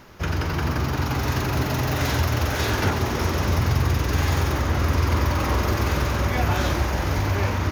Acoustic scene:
street